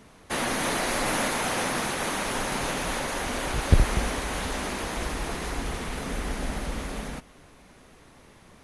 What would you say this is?
Rain sound from within of stairs with a plastic ceiling
interior, water, ambient, plastic, rain